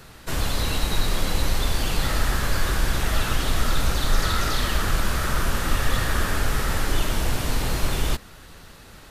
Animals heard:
American Crow, Ovenbird, Red-eyed Vireo, Winter Wren